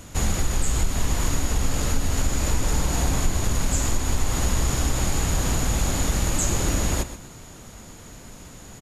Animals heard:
Rufous-capped Warbler